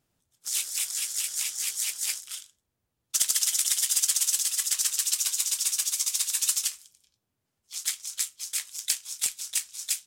Small Bamboo Maraca
Bamboo, maraca, percussion, shake, Small, toy, wood, wooden